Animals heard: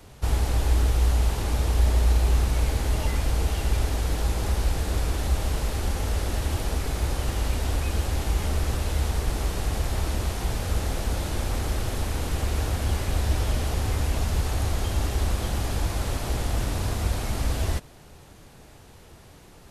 American Robin